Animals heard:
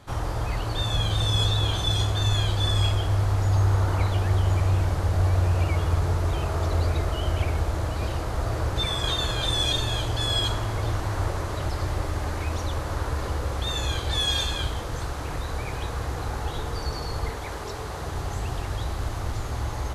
American Robin, Blue Jay, Gray Catbird, Red-winged Blackbird